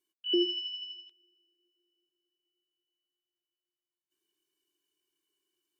beep chime. recorded and edited with logic synth plug ins.
sound, beep, chime, computer